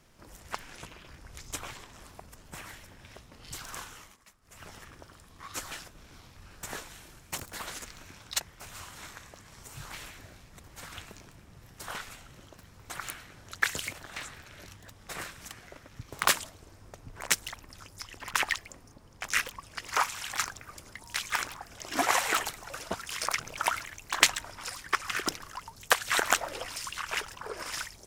footsteps with rubber boots in deep water, then in small water, then on sand (2,10). Close up.
France, 2005
recorded with schoeps cmc6-mk4
recorded on fotex fr2